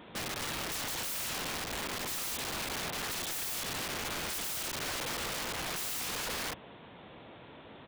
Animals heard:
Mourning Dove, Red-eyed Vireo